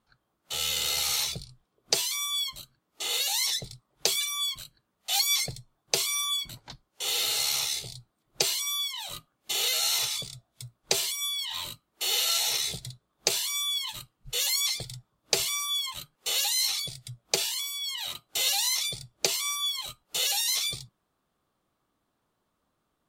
Recording of my squeaky office chair. It sounds a lot like a door opening and closing. Recorded and removed noise with Audacity.